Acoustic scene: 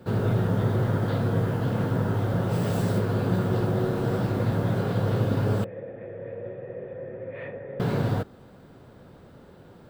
elevator